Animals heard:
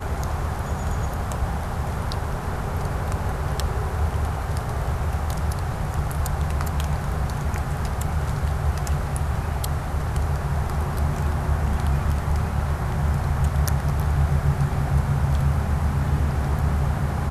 Black-capped Chickadee